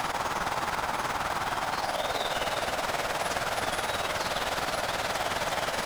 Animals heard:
Rufous-breasted Wren